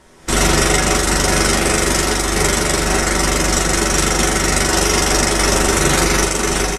Cinema projector sound, starting and stabilizing.